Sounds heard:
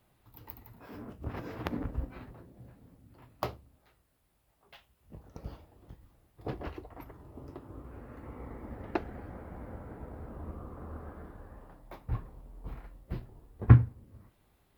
footsteps, keyboard typing, light switch, window open close